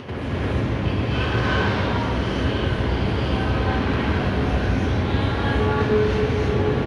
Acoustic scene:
subway station